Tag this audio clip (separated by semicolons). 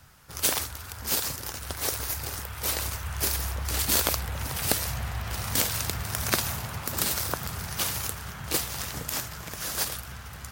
foley; walk; outside